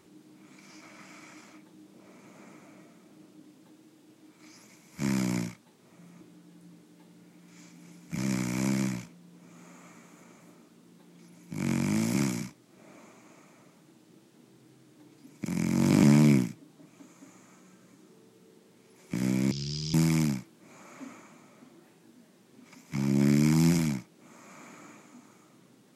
A short recording of someone snoring.